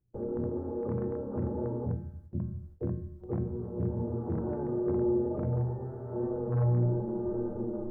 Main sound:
chainsaw